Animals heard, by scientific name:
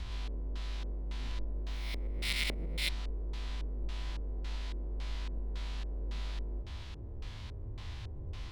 Phaneroptera falcata